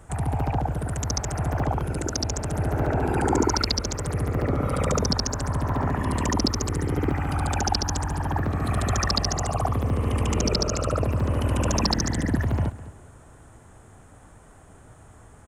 Synthesizer sequence 50
synthesizer processed samples